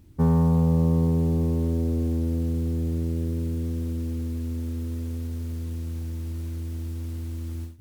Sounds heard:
guitar, plucked string instrument, musical instrument, music